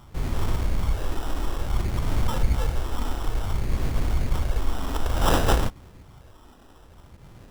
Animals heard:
Eastern Wood pewee, Hermit Thrush, Red-eyed Vireo